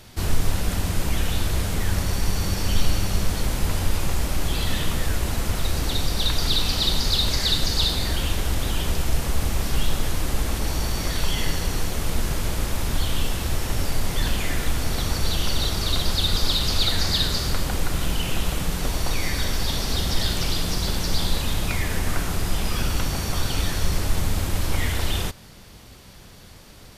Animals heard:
Dark-eyed Junco, Ovenbird, Red-eyed Vireo